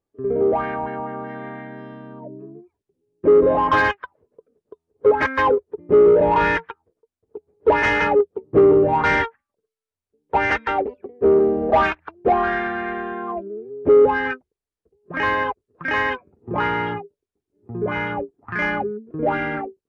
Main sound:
guitar